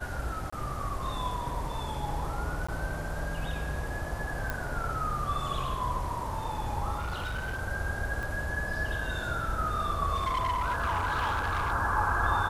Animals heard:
Blue Jay, Red-eyed Vireo